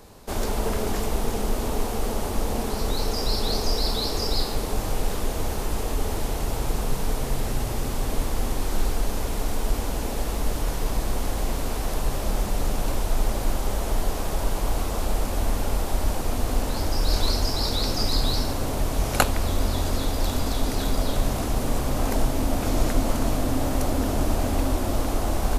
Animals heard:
Common Yellowthroat, Ovenbird